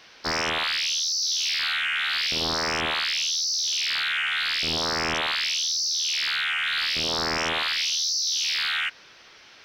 quantum radio snap118
Experimental QM synthesis resulting sound.